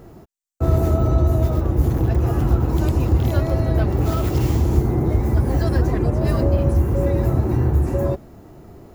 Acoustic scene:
car